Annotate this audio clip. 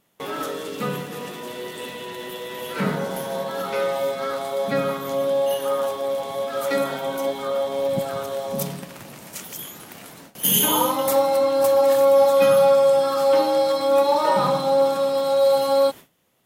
Asakusa religious cerimony, Tokyo, Japan